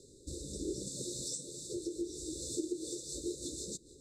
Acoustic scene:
restroom